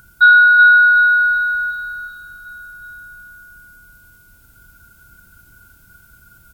The sound of a buzzer from a boardgame.
Recorded with the Fostex FR2LE recorder and the Rode NTG3 microphone.